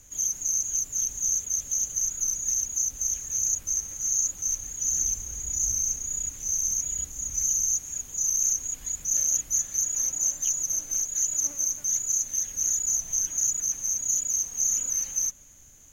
Kamira Atmos
Kamira is a special place to Warlpiri people. This is a recording made one afternoon.
An MS stereo recording done with a sennheiser MKH416 paired with a MKH 30 into a Zoom H4n
nature, birds, soundscape, ambient, ambience, australian, Australia, australian-outback, ambiance, atmos, bird, atmosphere, field-recording, insects